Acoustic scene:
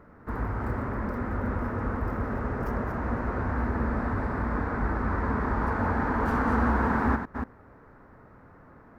street